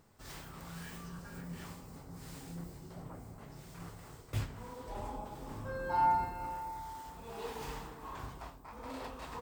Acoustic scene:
elevator